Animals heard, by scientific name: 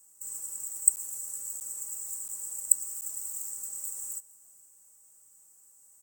Decticus albifrons